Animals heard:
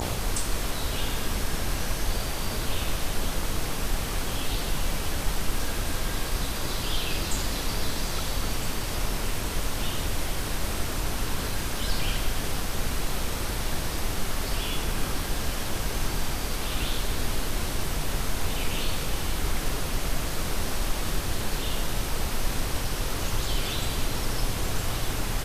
Black-throated Green Warbler, Ovenbird, Red-eyed Vireo